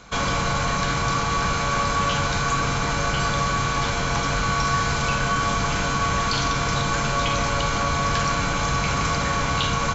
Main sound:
pump